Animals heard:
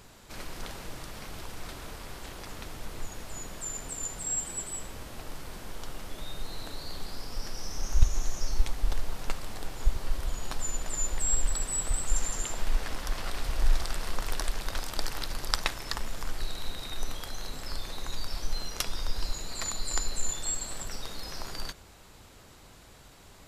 Black-throated Blue Warbler, Golden-crowned Kinglet, Northern Parula, Winter Wren